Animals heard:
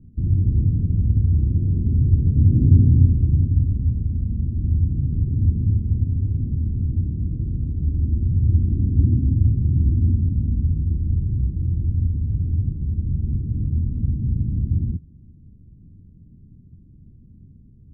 Veery